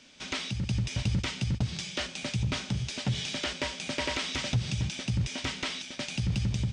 amen break mashed 164bpm
4 bars of sliced and then altered amen break from my unreleased tune.
break, amen